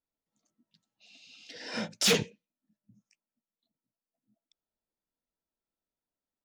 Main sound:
sneeze